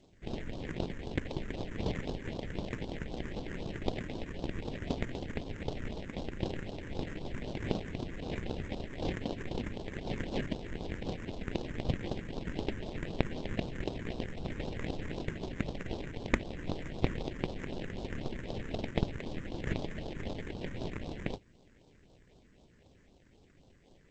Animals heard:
Hawaii Amakihi